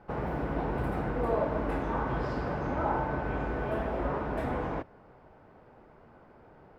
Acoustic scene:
subway station